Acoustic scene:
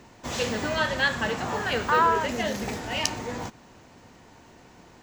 crowded indoor